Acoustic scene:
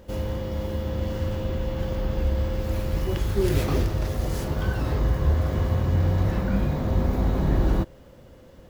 bus